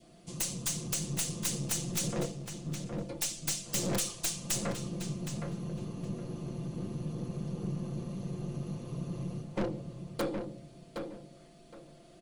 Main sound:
fire